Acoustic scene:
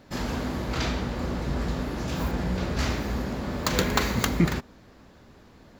cafe